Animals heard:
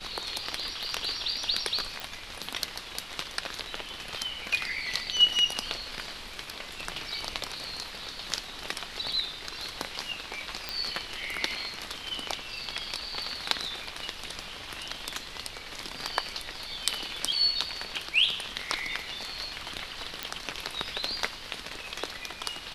Apapane, Hawaii Akepa, Hawaii Amakihi, Iiwi, Omao